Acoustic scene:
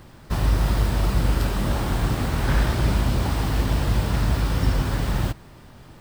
residential area